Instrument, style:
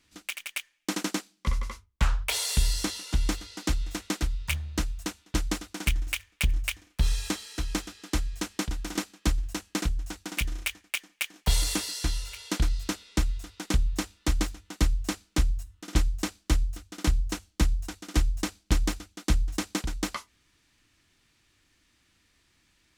drum kit, jazz